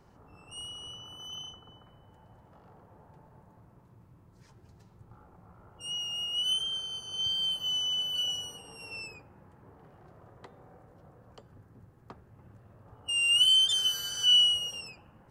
Squeaking Exterior Door Glass Metal Monster
This is a stereo recording of an exterior glass and metal door on a university campus in New Jersey, USA. There are several articulations of the door here that lend themselves to creature and robot noises. There is a whimper and a sigh and a screech as well as some ticking and clicking. This reminded me very much of baby godzilla type noises. I've put these into IRIS 2 and had a good time making synth patches with them.
breath, close, creak, dino, dinosaur, door, growl, metal, spectral, squeak, whimper